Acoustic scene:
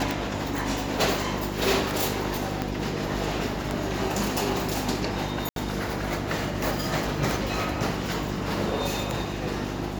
restaurant